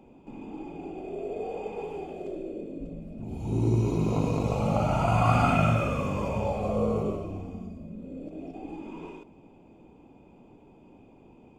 WIND - A breathy, wind-like voice sound is generated in real time by a formant synthesizer [1] driven by a physically-based glottal source [2], and controlled via planar mouse gesturing. The sound is played via a Indiana Line Th-230S loudspeaker mounted at the entrance of a 10-meter pipe (diameter 30 cm). At the exit the synthetic voice is echoed by a real human male voice. Sound is captured by a Beyerdynamic MCD-101 omnidirectional digital microphone placed in the middle of the tube. -------- references -------- [1] Provided with the Snack package by TMH-KTH, Stockholm. [2] C. Drioli, "A flow waveform matched low-dimensional glottal model based on physical knowledge", in The Journal of the Acoustical Society of America, vol. 117, n. 5, pp. 3184-3195, 2005.